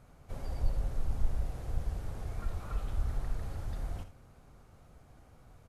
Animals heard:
Canada Goose, Red-winged Blackbird